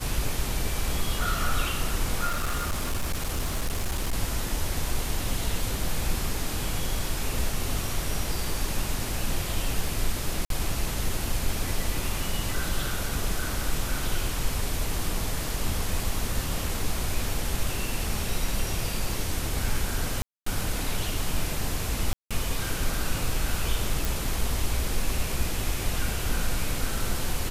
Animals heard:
American Crow, Black-throated Green Warbler, Hermit Thrush, Red-eyed Vireo